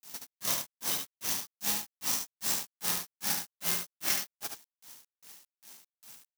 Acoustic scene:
cafe